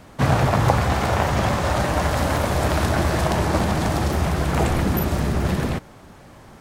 truck pickup pull up long and stop on gravel
truck, up